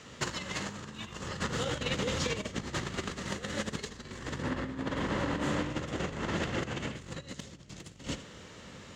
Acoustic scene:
bus